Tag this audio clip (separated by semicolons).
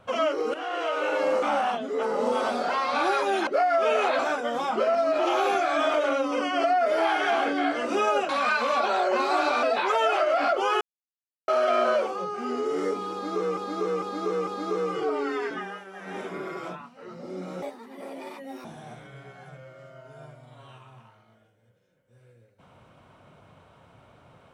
terror; scary; zombies; creepy; ghost; terrifying; horror; weird